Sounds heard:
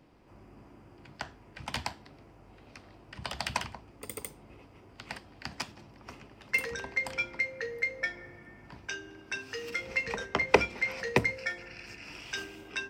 keyboard typing, phone ringing